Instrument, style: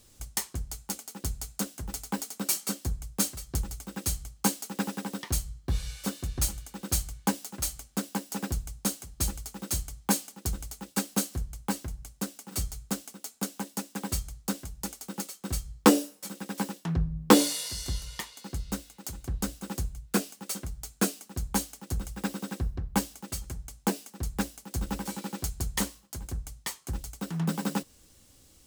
drum kit, dance